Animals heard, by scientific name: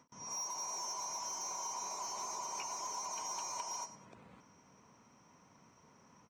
Psaltoda plaga